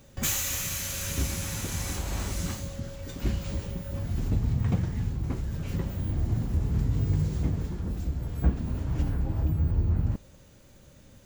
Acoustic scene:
bus